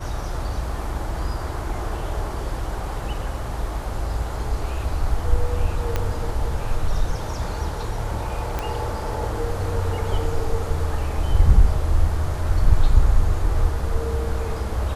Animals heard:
Gray Catbird, Yellow Warbler